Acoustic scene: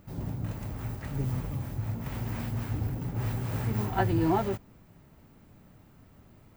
car